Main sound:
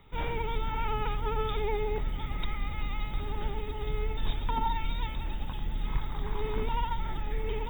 mosquito